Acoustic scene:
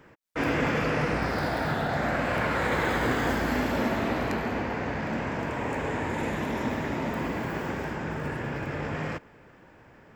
street